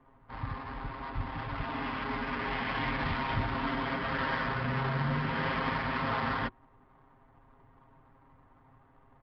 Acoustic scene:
street